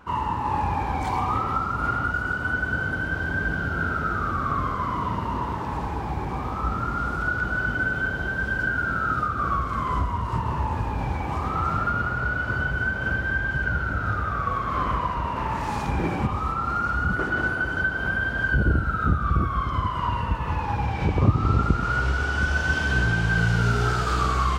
siren in nyc
Caught this ambulance driving a few blocks away from me as I was walking to the subway from Washington Square Park. Recorded using my phone.